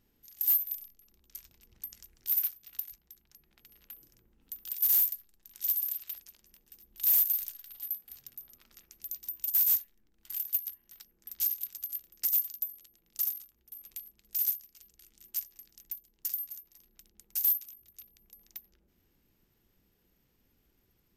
audio corrente bianca.R
barulho de correntes em tempo continuo.
chain noise in continuous time
a, chain, correntes, oites, terrestrial